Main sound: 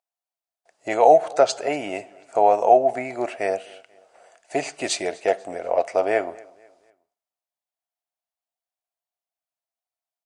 speech